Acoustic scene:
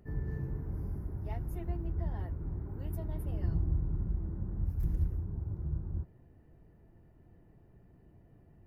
car